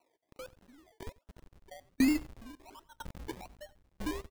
Computer Noises Creep
Created by reversing and forwarding through a Sony Vegas audio file.
audio, computer, digital, electronic, machine, robot